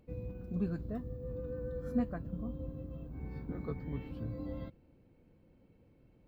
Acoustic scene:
car